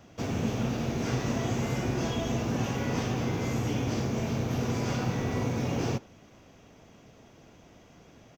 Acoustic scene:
crowded indoor